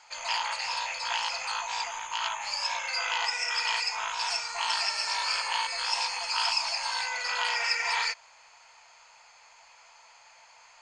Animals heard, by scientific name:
Boana raniceps, Dendropsophus minutus, Elachistocleis matogrosso, Physalaemus albonotatus, Physalaemus nattereri, Scinax fuscovarius